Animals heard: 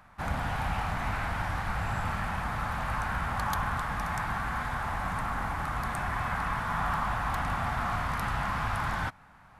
Tufted Titmouse